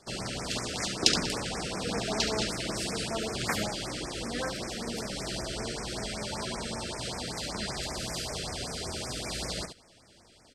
philadelphia cvsbroadst
Inside the CVS on Broad St by the stadiums in Philadelphia recorded with DS-40 and edited in Wavosaur.
city, philadelphia